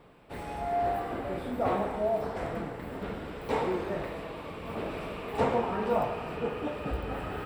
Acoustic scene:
subway station